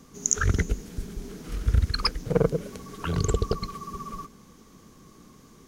Alien Crickets
crickets, night, chirp, ambience, insects, sci-fi, bugs, alien